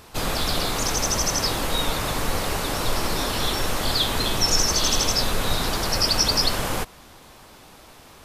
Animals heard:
Mountain Chickadee, Red-breasted Nuthatch